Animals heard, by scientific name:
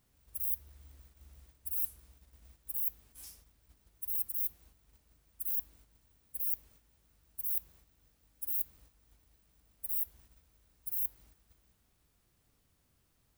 Ephippiger ephippiger